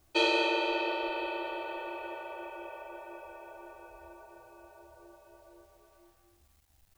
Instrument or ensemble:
suspended cymbal